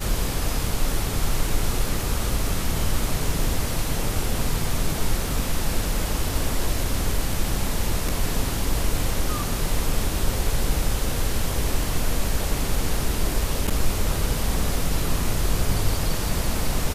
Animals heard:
American Crow, Yellow-rumped Warbler